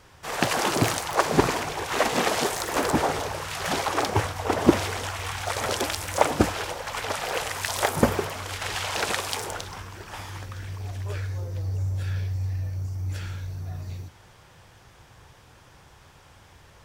Cannonball off dock, splashing, swimming
Cannonball-style jump off of a wooden dock into water, followed by swimming